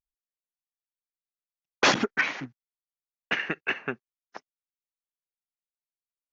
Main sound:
cough